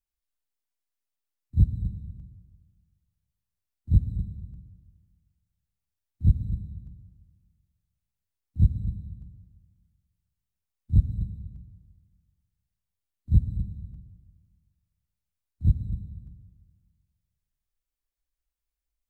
Heart beating slowly (26 bpm)
cor, corazon, heart